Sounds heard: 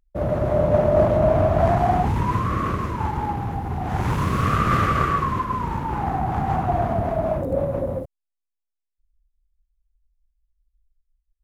wind